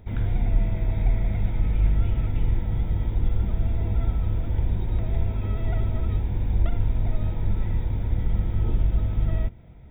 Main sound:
mosquito